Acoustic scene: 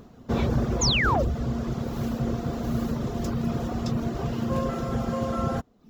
subway